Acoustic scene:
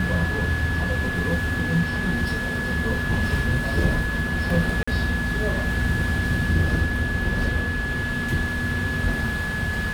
bus